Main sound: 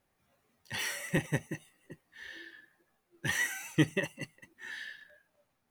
laughter